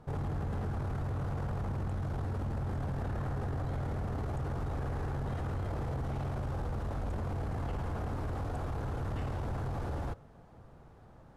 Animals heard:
Common Grackle